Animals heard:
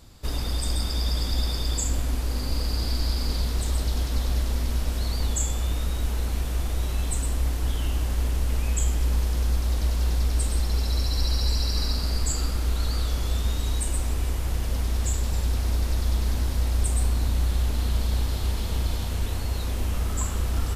American Crow, Black-and-white Warbler, Chipping Sparrow, Eastern Wood pewee, Ovenbird, Pine Warbler, Red-eyed Vireo, Unknown